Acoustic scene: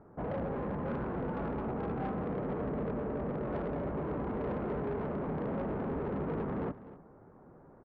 subway station